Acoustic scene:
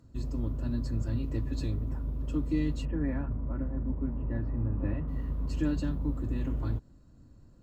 car